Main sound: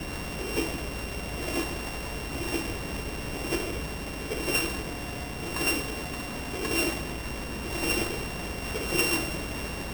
slide rail